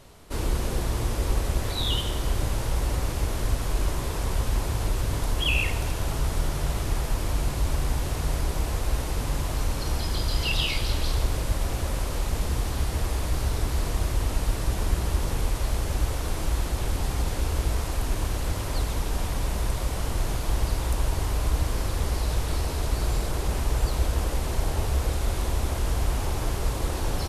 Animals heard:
Northern Waterthrush, Yellow-throated Vireo